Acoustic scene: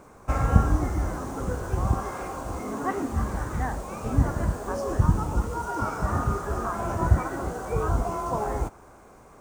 park